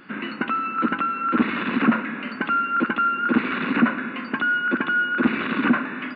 CASIO SA-5 Glitch 6
My beloved Casio SA-5 (R.I.P - burned during duty) after circuit bend. All the sounds in this pack are random noises (Glitches) after touching a certain point on the electrical circuit.
bend, Casio, circuit, circuit-bend, glitch, random, sa-5, synth